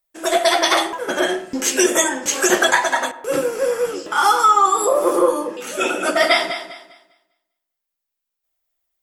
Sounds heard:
laughter, human voice